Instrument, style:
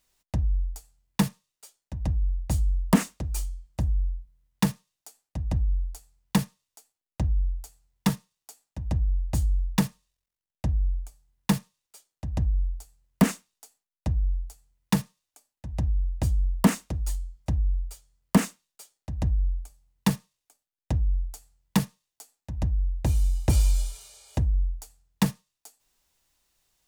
drum kit, hiphop